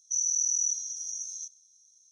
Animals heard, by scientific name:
Leptodactylus podicipinus